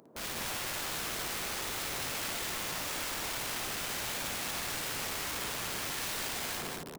bow navy ambience
ambiance in the bow of a navy ship at the night, traveling at the sea